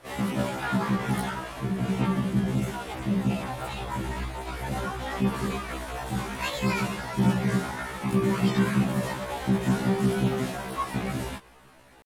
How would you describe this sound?
LS 34256 HK WellWishing
At Well Wishing Festival, Lam Tsuen, Hong Kong. (Binaural, please use headset for 3D effect)
I recorded this binaural audio file during the 3rd day of the lunar calendar at Well Wishing Festival, held in Lam Tsuen, New Territories, Hong Kong.
Here, I’m standing in the middle of many people passing by while talking and chatting, and in the background, you can hear drummers following the dragon dancing.
Recorded in February 2019 with an Olympus LS-3 and Ohrwurm 3D binaural microphones.
Fade in/out and high pass filter at 60Hz -6dB/oct applied in Audacity.
ambience, field-recording, people, voices, religion, Chinese-New-year, religious, dragon-dance, binaural, Hong-Kong, festivities, atmosphere, crowd, dragon-dancing, Well-Wishing-Festival, Lam-Tsuen, soundscape